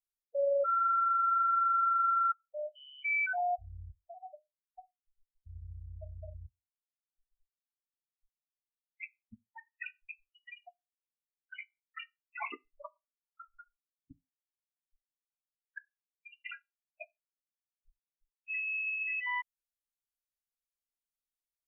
Processed this sound:
using the old noise removal algorithm from Audacity version 1.2.6 at pretty mild settings.
Undeniable alien communication :)